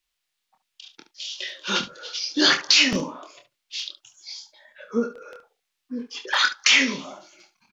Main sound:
sneeze